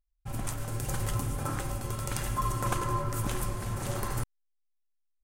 Metal Hand Fence
Metal is dead labor made permanent. Its resonance is the result of many workers' toil and intelligence struggling over a product that will belong to someone else. The urban environs sounds out this secret fact of social life; the real trick is learning how to hear it.
Recorded with a Tascam Dr100mkii.